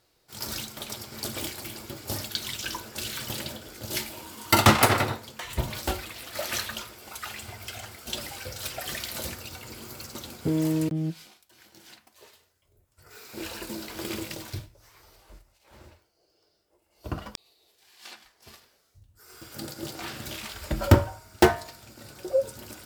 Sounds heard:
cutlery dishes, phone ringing, running water